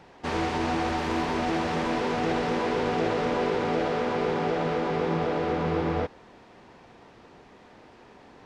Intense-Dark-Guitar
Intense noise and dark surround ambient, i made it with: one take, one guitar, six effect. Good for movie-fx.
ambient, dark, guitar, intense, noise